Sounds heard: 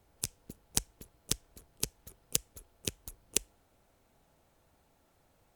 scissors, domestic sounds and home sounds